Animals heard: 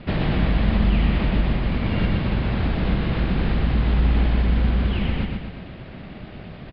Veery